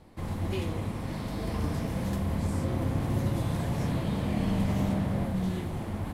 On the bus #3
The third field-recording while I was on the bus. Recorded with Zoom H2N. No editing done.
ambience, transportation, public, field-recording, bus